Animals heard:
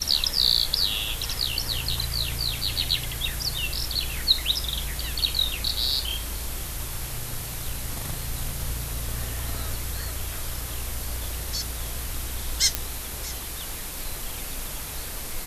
Eurasian Skylark, Hawaii Amakihi